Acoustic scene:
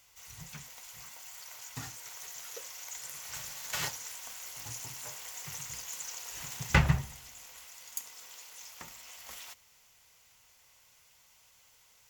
kitchen